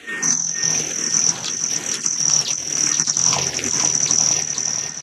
Hummingbirds buzzing near a feeder.